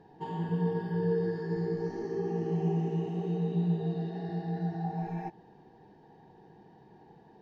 Some creepy ambience, recorded vocal by me, processed.